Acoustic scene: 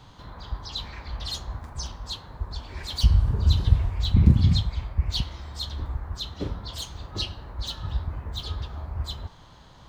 park